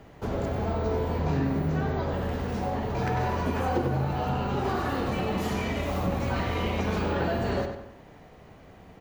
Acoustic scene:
cafe